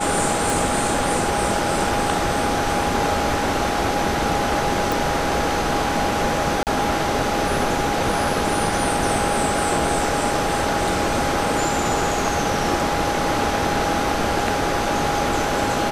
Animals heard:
Rufous-tailed Hummingbird, White-eared Ground-Sparrow